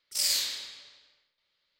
Metal iron magic spell cast
Mostly speed up and pitch shift.